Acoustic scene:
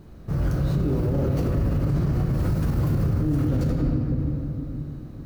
subway